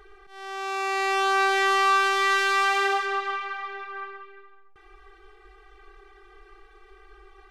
S027 Airhorn Low Deep Sound Mono
Sound from an airhorn, low and deep sounding
Airhorn, Long-blast